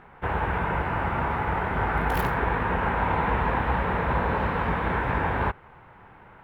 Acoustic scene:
street